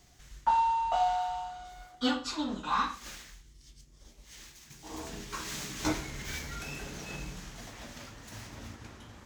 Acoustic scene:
elevator